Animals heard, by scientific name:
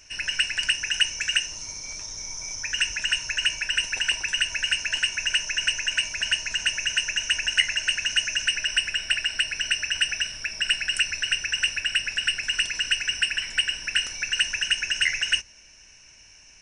Leptodactylus podicipinus, Pithecopus azureus